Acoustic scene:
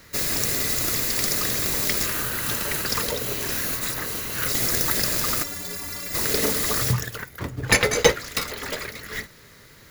kitchen